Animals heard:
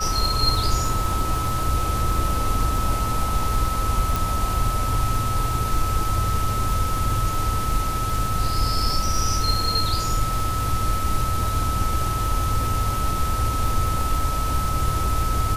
Black-throated Green Warbler